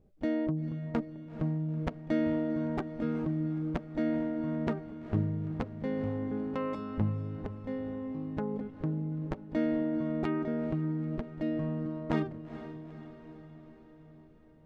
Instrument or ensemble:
acoustic guitar